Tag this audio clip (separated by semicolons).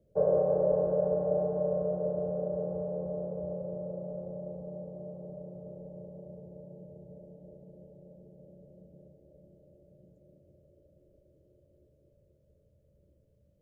clean; cymbal; splash; crash; percussion; drums; dry; quality; cymbals; zildjian